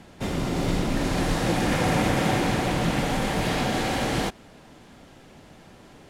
Ocean waves recorded from inside a 1.5ft rock cavity. As with other sounds in this collection, this is an attempt to capture natural phase-shifting by placing the H4 in rocks and crevices.